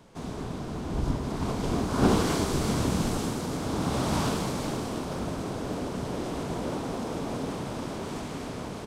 waves breaking and splashing in Dyrholaei Peninsula, near Vik (Vík í Mýrdal, the southernmost village in Iceland). Shure WL183, FEL preamp, Edirol R09 recorder